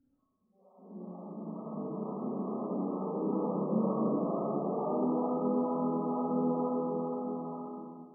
THX recreated
We all know the classic sound from the earlier movies from the 70s and 80s. The homogene sound that spreads out to be a massive chord. This is a recreation of this sound. I did it with 13 instances of my VST synth JBM Jagular, FL's reverb and some compression.
deep-note, recreation, thx, movie, logo